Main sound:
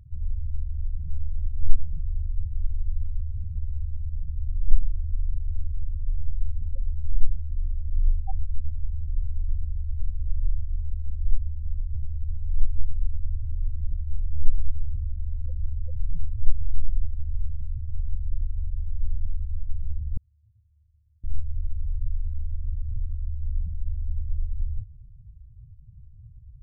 mosquito